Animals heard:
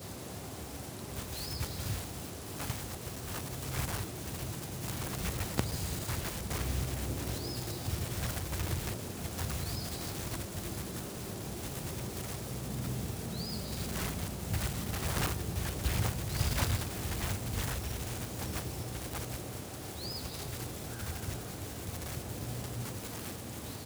American Crow, Eastern Phoebe